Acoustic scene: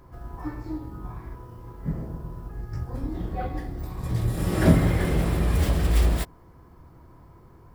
elevator